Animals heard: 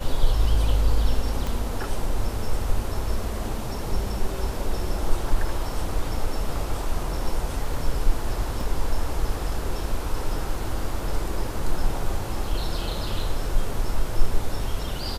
Eastern Wood pewee, Mourning Warbler, Ovenbird, Purple Finch